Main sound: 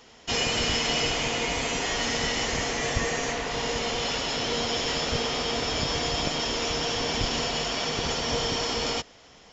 fan